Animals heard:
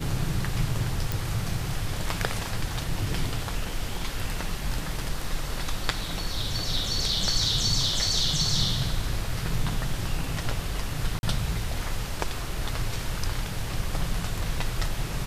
Ovenbird